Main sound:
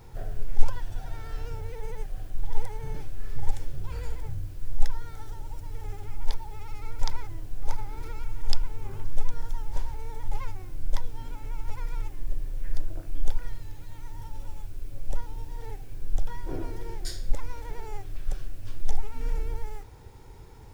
mosquito